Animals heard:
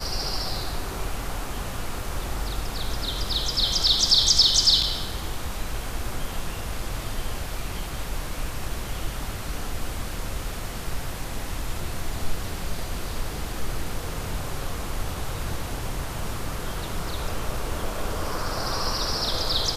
Ovenbird, Pine Warbler